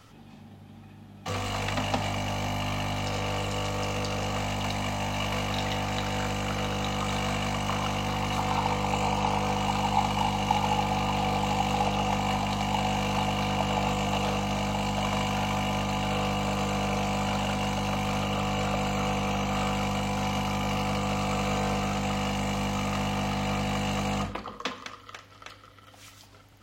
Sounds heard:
coffee machine